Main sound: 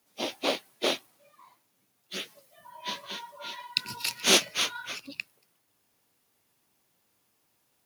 sniff